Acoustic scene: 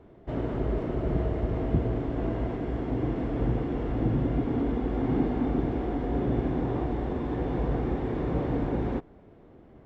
subway